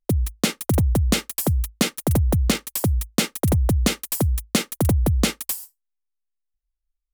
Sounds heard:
drum kit, percussion, musical instrument, music